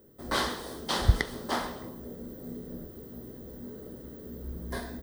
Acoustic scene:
elevator